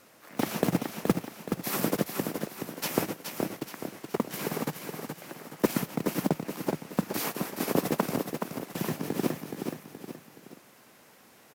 Sneaking around in snow 10 cm-2
Recorded on a trail in the woods in 10 cm deep snow
around, feet, foot, footsteps, freeze, silent, Sneaking, step, steps, stops, walk, walking